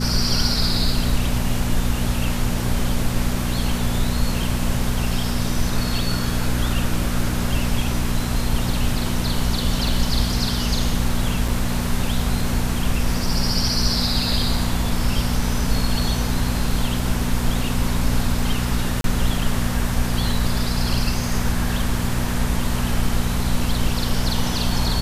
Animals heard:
American Crow, Black-throated Blue Warbler, Black-throated Green Warbler, Eastern Wood pewee, Ovenbird, Pine Warbler, Red-eyed Vireo